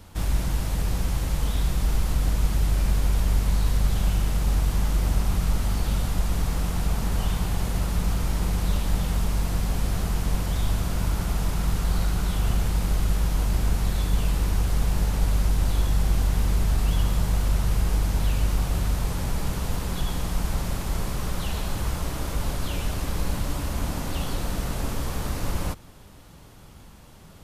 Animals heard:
Blue-headed Vireo